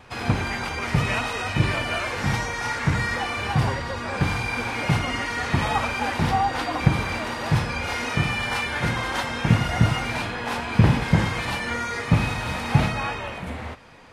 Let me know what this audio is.
carnival parade cologne drums and pipes
Carnival parade in the city of Cologne. A Scottish band of bagpipes and drums passing by, not very typical for the music normally played during German carnival parades.